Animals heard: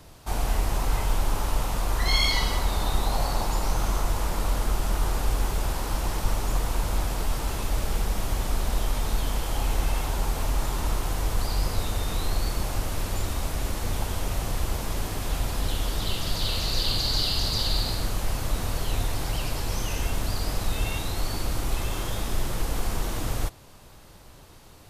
Black-throated Blue Warbler, Blue Jay, Eastern Wood pewee, Ovenbird, Red-breasted Nuthatch, Scarlet Tanager, Veery